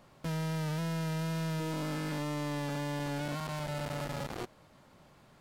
The Mute Synth can producce some unstable sounds.
Here is a mid pitch sound that starts OK but quickly breaks up.